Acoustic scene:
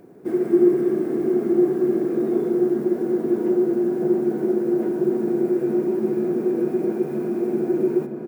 subway